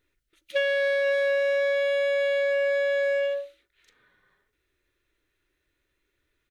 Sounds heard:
wind instrument and woodwind instrument, musical instrument, music